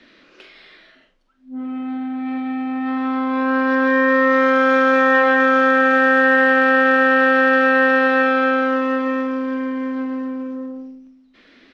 Flute - C4 - bad-dynamics
Part of the Good-sounds dataset of monophonic instrumental sounds.
instrument::flute
note::C
octave::4
midi note::48
good-sounds-id::202
Intentionally played as an example of bad-dynamics
C4, flute, good-sounds, multisample, neumann-U87, single-note